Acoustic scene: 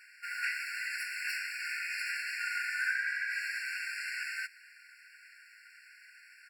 cafe